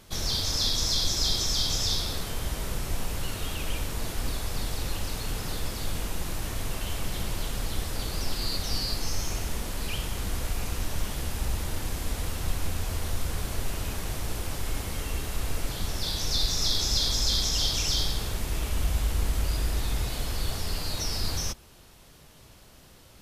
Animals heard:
Black-throated Blue Warbler, Eastern Wood pewee, Ovenbird, Red-eyed Vireo